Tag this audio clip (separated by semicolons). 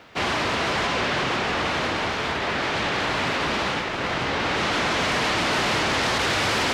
Radio-Static; Static